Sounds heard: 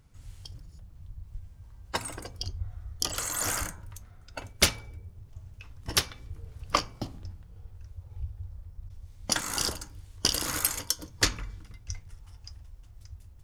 bicycle, vehicle